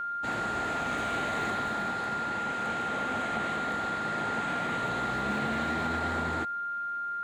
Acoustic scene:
street